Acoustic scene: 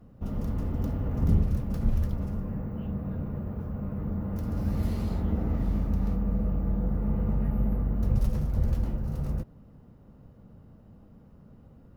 bus